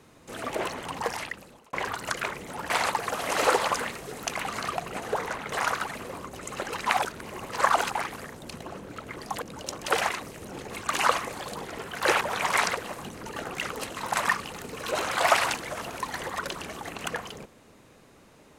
20090826.lake.waves.02
Small waves splash (less softly) in a front-glacier lake (with an impossible name, but see Geotag) in South East Iceland. Shure WL183, FEL preamp, Edirol R09 recorder
waves, water, nature, iceland, field-recording, lake